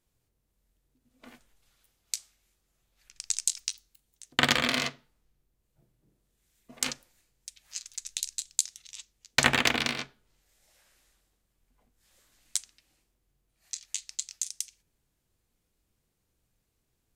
Rolling Single and Dual 20-Sided Dice
Rolling a single twenty-sided plastic die on a wooden desk, followed by two dice being shaken and rolled together on the same desk. Recorded with a Zoom h6.
20-sided, Dice, Polyhedral, d20, die, roll, rolling